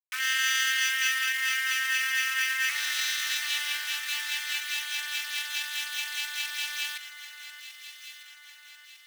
Marcato Trupet
Some quick orchestra peices I did I broke it down peice
by piece just add a romantic pad and there you go, or build them and
then make the rest of the symphony with some voices and some beatz..... I miss heroin....... Bad for you....... Hope you like them........ They are Russian.
melody, love, ambient, space, orchestra, happiness